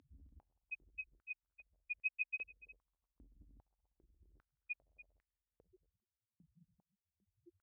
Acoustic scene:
elevator